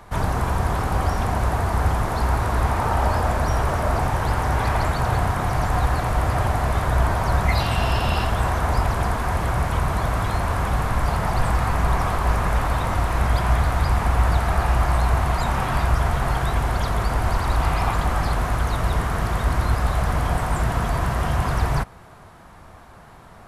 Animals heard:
American Goldfinch, Red-winged Blackbird, Tufted Titmouse